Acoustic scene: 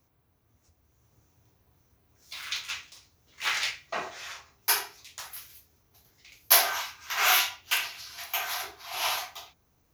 restroom